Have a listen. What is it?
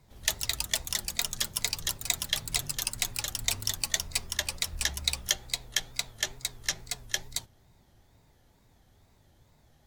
oven turn on beep
beeping sound from an old oven
oven, beeping, turn-on